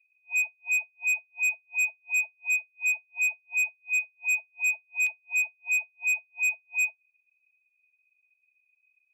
CASSOU Chloe 2018 bombe sec
On Audacity, I created a new audio station with a duration of 7 seconds .. With the Wahwah effect and some adjustments the audio track has become sinus that is to say it is composed of low and high. The sound is reminiscent of a bomb timer that is ready to explode. Fades in opening and closing can feel the stressful atmosphere created by the effect. In the end, one wonders what will happen ... .. A net stop allows to return to reality.
bombe, clock, echo